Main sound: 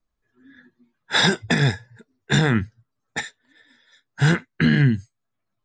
throat clearing